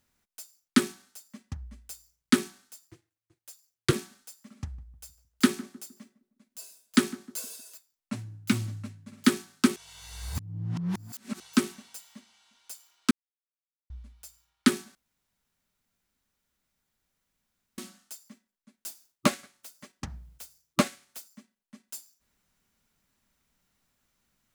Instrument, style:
drum kit, country